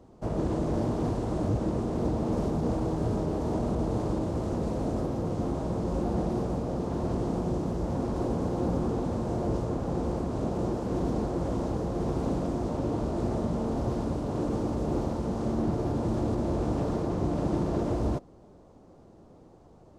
black hole shower drain
Short music track made with a Teenage Engineering OP-1 on May 2018.
Consists of many many layers of a shower sound recorded with a Zoom H4n Pro, sent through an arpeggiator to create a choir-like effect. Some additional mastering (mostly spatialization and compression) was additionally done on Ableton Live.
shower, h4n-zoom, music, teenage-engineering, ambient, song, noise, op-1, stereo